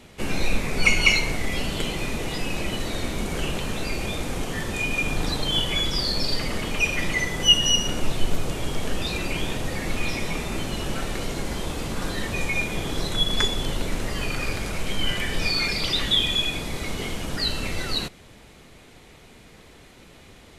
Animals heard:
Iiwi